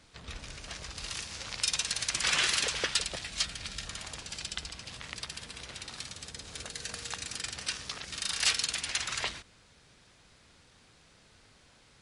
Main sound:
bicycle